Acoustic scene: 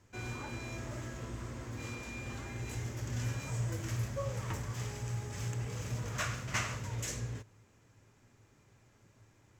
restaurant